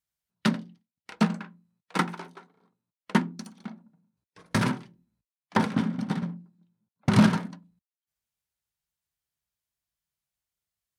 Bucket of Junk Drop In
Dropping different items into a 5-gallon plastic bucket. Recorded in treated room with Shure SM78.
junk, bucket, clattering